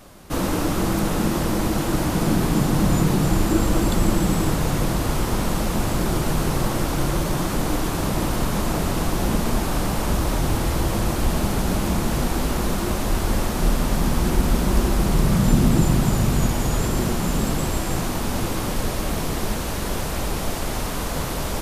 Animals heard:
Golden-crowned Kinglet